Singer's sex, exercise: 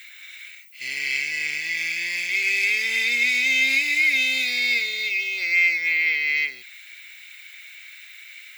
male, scales